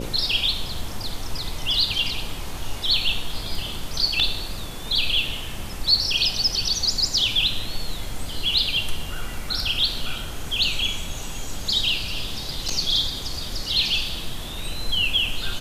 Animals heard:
American Crow, Black-and-white Warbler, Chestnut-sided Warbler, Eastern Wood pewee, Ovenbird, Red-eyed Vireo